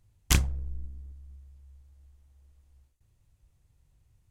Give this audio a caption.
Close up sound of a very light bow
20, bow, pound